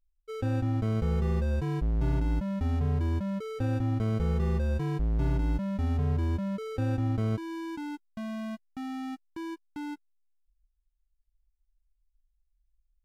Rivalry - 8 bit music loop
A short 8 bit music loop.